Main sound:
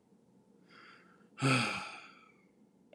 sigh